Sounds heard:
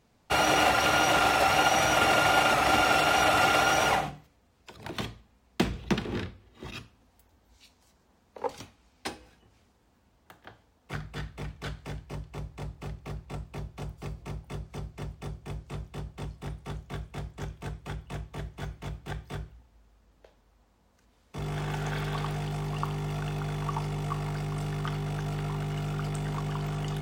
coffee machine